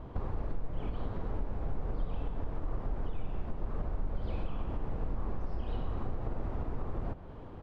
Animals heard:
Red-eyed Vireo